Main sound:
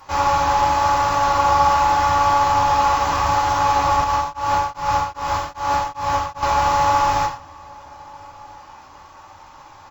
fan